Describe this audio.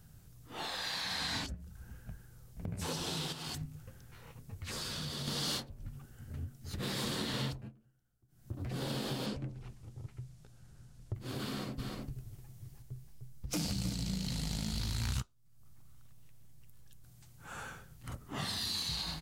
Inflating a medium sized balloon. The air is let out of it a couple of times, so you get a good raspberry sound too.